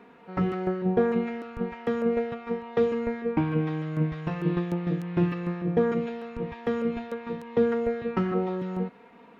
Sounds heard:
piano, keyboard (musical), musical instrument, music